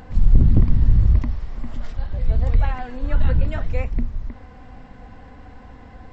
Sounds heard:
wind